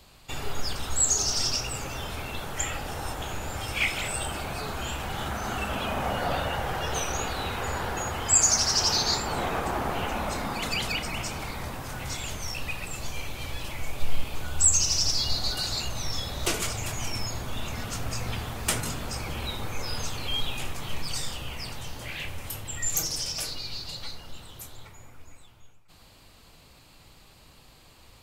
The sound of a bright March morning featuring Cardinals, Robins announcing their territory, and wrens. The temperature was right at 50 degrees with no wind. I made this recording with my Marantz PMD661 using two Samson CO-2 microphones., pointed 180 degrees apart to gather as much sound as I could.
The sound was sometimes a cacophony as it seemed all of the neighborhood birds were so happy that Spring is finally here, many times they were all singing at once.!